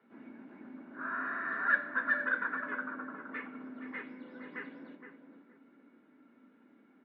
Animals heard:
Erckel's Francolin, Hawaii Amakihi